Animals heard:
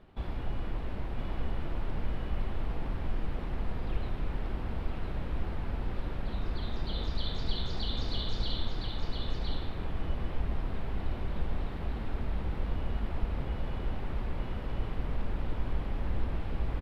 Blue-headed Vireo, Ovenbird, Red-breasted Nuthatch